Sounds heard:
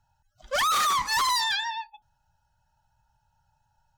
screaming, human voice